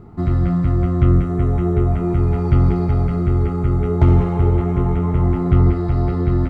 Ambush (Suspense Music)
Made in LMMS Studio
Instruments: Ethereal Pad, Finger Bass, Drums, Brushes, Guitar, Cymbal.
CREEPY, TENSION